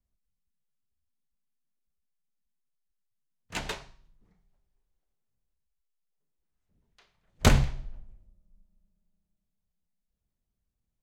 light wooden door opened & closed multiple times
km201(omni)> ULN-2